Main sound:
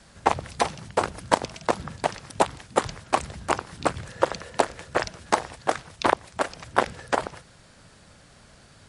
footsteps